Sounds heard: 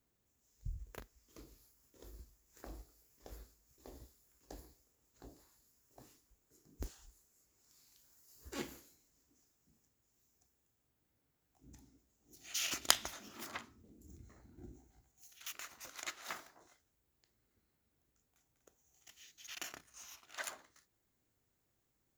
footsteps